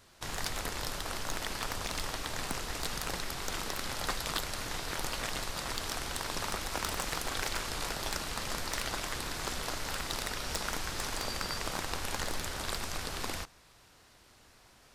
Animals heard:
Black-throated Green Warbler